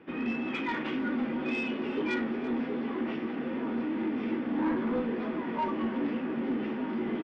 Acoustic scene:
park